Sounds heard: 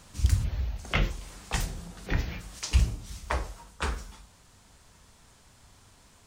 footsteps, window open close